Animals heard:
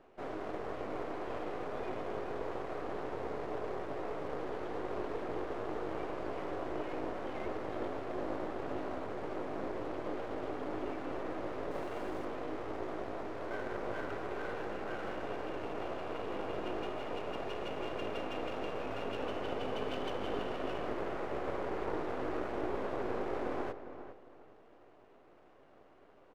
American Crow, American Robin, Northern Flicker